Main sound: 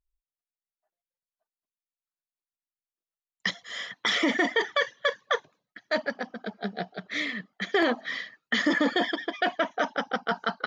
laughter